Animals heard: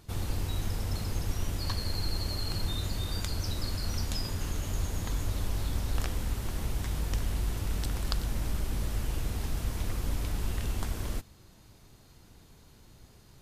Ovenbird, Winter Wren